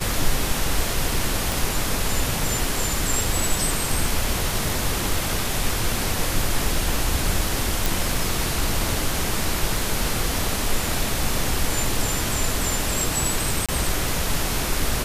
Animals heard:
Golden-crowned Kinglet